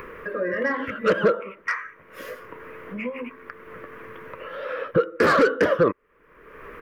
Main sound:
cough